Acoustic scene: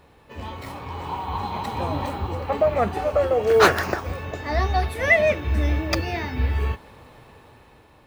park